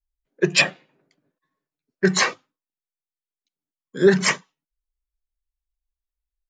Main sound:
sneeze